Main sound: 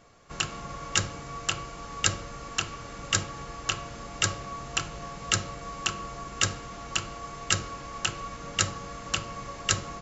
valve